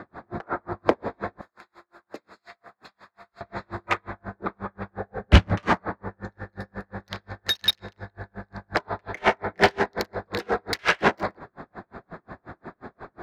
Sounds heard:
door open close, footsteps, keychain